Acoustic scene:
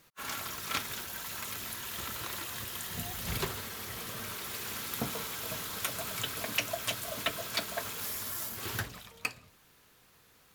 kitchen